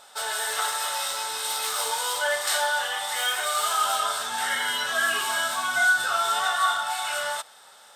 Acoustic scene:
crowded indoor